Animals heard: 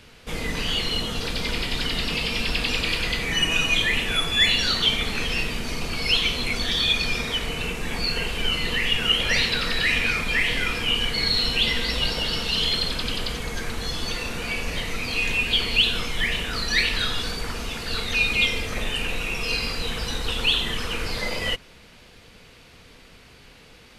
Apapane, Hawaii Amakihi, Northern Cardinal